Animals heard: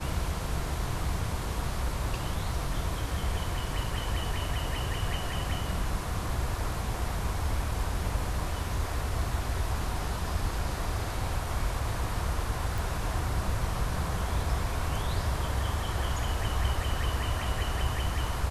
Northern Cardinal